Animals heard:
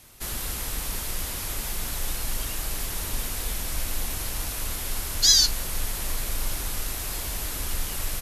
Hawaii Amakihi